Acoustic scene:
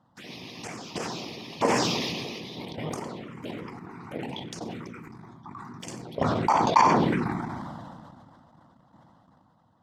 restroom